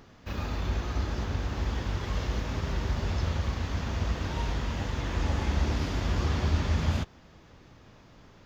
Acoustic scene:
residential area